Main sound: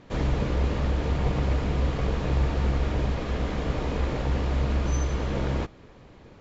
fan